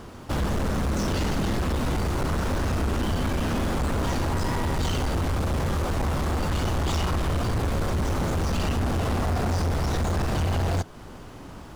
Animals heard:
Crimson-fronted Parakeet